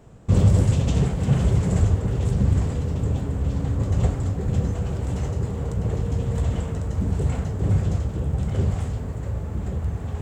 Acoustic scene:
bus